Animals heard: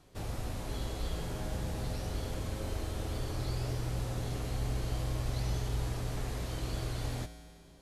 American Goldfinch